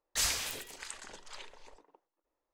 Gut Rip (Bladed)
Gore sound effect for when something really needs to die via metallic means of bisection. The ingredients for such a grotesque sound is:
Cardboard/newspaper, ripped with a degree of strength near the microphone (XY microphones on Zoom Handy's are very good for isolated, center sounds capturing all the necessary sharp transients. Careful not to smack yourself or the microphone like I did.
Eggs, preferably out-of-date by some days - gives it some "density". Use a pirex dish or your showerroom when doing this as it can get messy. Do not crack the egg for the yolk, crush the entire thing! The hollowness of the shell creates the whip and crack of something being broken into and the yolk's sloshiness makes for juicy, sloppy sounds.
Knife sharpening against other knifes for a nice "schwing". Pitching the sound can give it a very naunced effect of something very sharp but it also can make it sound fairly comical as well.
blood, bones, break, flesh, gore, horror, horror-effects, horror-fx, limbs, scwhing, slash, squelch, torso